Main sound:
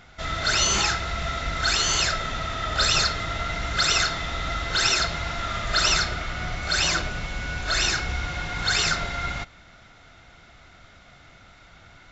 slide rail